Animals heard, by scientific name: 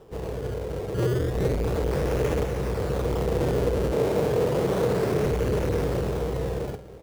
Chorthippus binotatus